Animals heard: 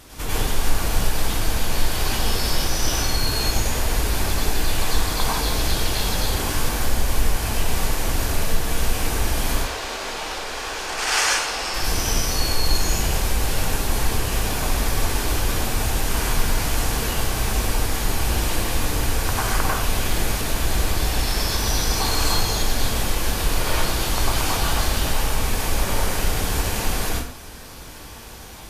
Black-throated Green Warbler, Ovenbird, Red-eyed Vireo